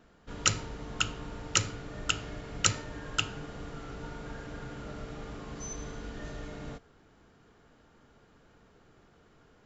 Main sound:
valve